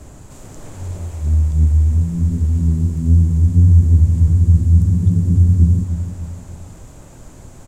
KELSOT27 long resonant slide binaural
Booming sound created via an avalanche on Kelso Dunes.
binaural, boom, california, droning, dunes, field-recording, kelso-dunes, mojave-desert, musical, sand, singing, usa